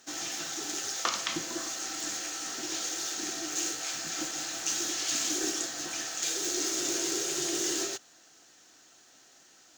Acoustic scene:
restroom